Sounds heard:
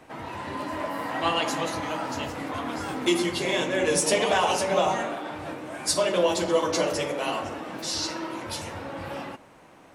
chatter, speech, human voice, human group actions